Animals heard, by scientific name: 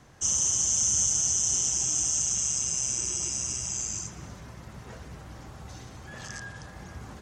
Cicada barbara